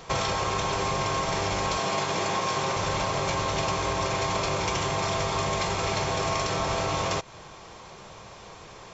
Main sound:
pump